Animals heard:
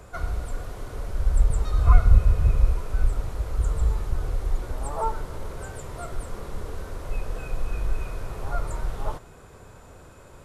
Canada Goose, Tufted Titmouse